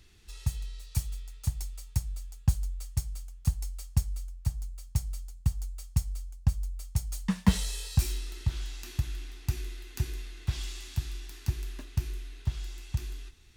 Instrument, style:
drum kit, rock